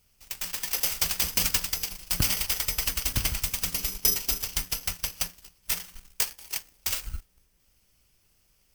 Brush on metal ringing object
brush, taps, random, thumps, objects, hits, variable, scrapes